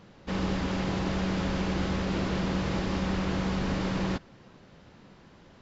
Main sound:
pump